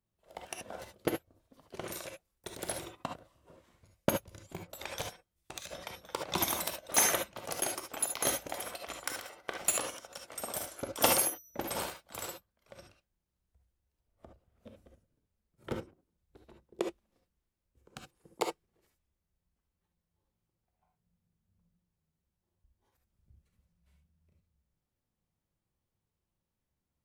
searching a toolbox. Plastic box with metallic and plastic tools. Mic: Neumann KM 185 Supercardioid, Zoom F8 recorder